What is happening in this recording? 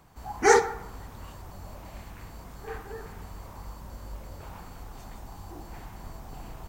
bin dog night
Dog bark in the house garden at night. Recorded with a Soundfield SPS200 microphone and Sonosax SX R4 recorder, converted to binaural with Harpex X with my custom Sofa
ambiance, ambience, field-recording, night, garden, winter, Dog, bark, Animal, house